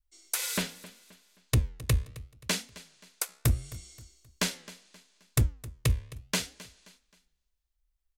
beat with snare 4 4 125bpm blobby type kick fizzy hats 3456-3466
beat with snare 4 4 125bpm blobby type kick fizzy hats
quantized, groovy, loop, beat, percs, drum, dance, drum-loop